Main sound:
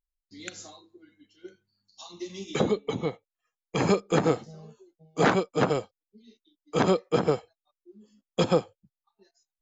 cough